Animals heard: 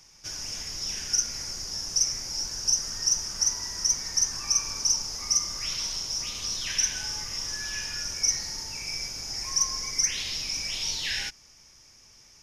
Black-faced Antthrush, Gray Antbird, Hauxwell's Thrush, Screaming Piha, Thrush-like Wren